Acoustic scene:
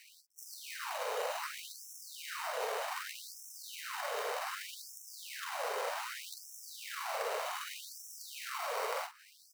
residential area